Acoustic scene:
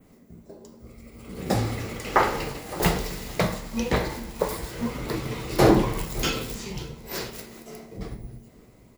elevator